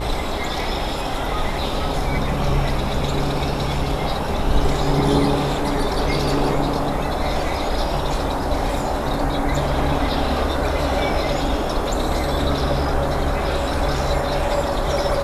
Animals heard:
Red-winged Blackbird, unidentified bird